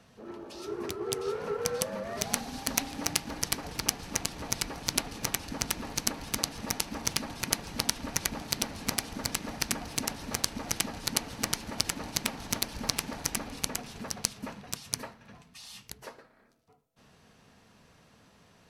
Power hammer - Billeter Klunz 50kg - Flat belt drive full cycle
Billeter Klunz 50kg flat belt drive full cycle.